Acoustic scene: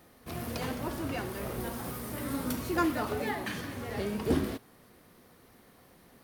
restaurant